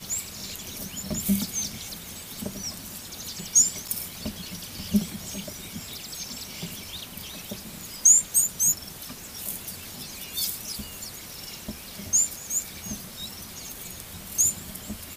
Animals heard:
Red-cheeked Cordonbleu